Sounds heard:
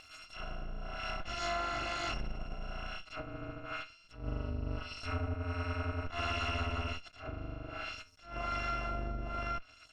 bowed string instrument, musical instrument, music